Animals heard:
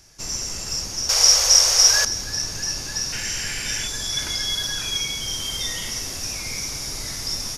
Amazonian Grosbeak, Hauxwell's Thrush, Plain-winged Antshrike